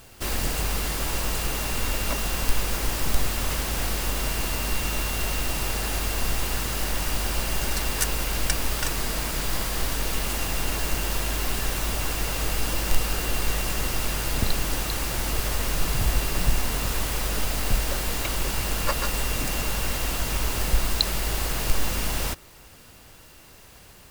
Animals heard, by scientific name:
Odontura stenoxypha